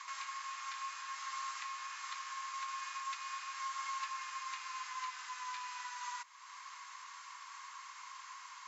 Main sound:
slide rail